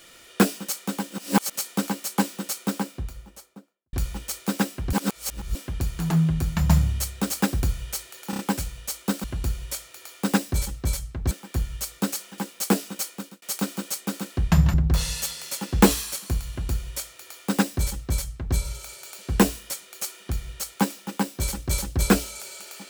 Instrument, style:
drum kit, jazz